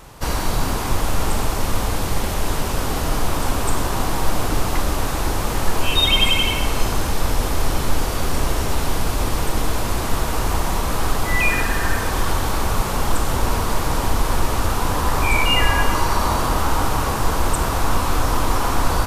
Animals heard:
Wood Thrush